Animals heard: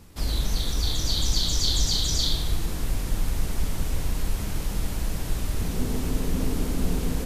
Black-throated Green Warbler, Ovenbird